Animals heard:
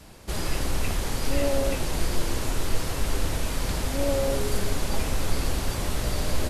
unidentified bird